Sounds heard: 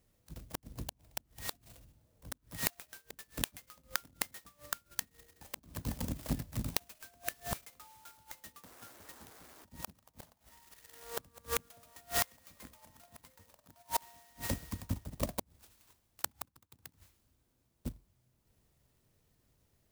keyboard typing, phone ringing